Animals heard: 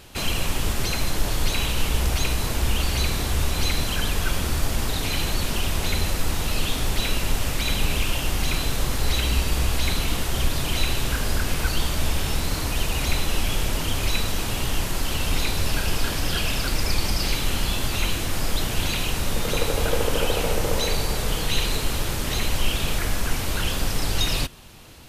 American Robin, Eastern Wood pewee, Ovenbird, Pileated Woodpecker, Red-eyed Vireo, Scarlet Tanager